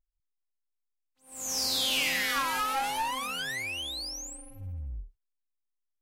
Time-Machine Down:Long
Edited, Free, Mastered